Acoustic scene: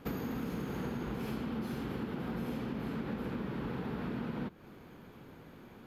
subway